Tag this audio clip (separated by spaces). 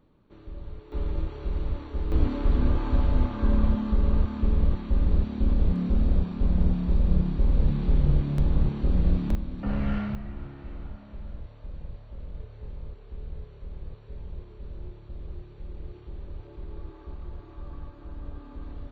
dark eerie loop creepy horror scary spooky sinister nightmare suspense